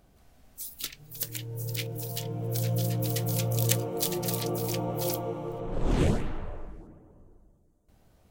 A cleric using the Knowledge of the Ages ability